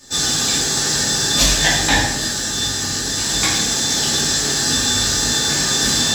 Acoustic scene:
kitchen